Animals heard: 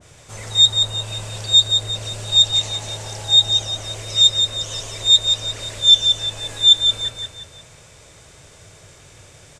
Pygmy Batis